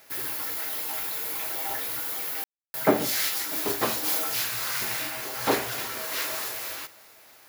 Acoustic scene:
restroom